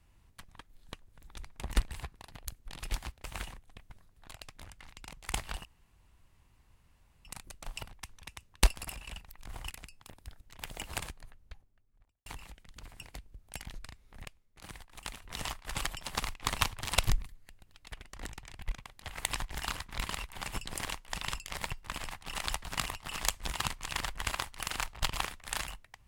Rubik's Cube: section rotations pt.2
This is the recording of a Rubik's cube manipulation.
I recorded myself rotating the Rubik's cube sections in variuos directions and at variuos speed.
Typical plastic and metallic sounds.
Cube, manipulation, rotation, Rubik